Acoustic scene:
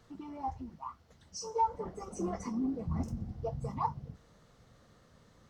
bus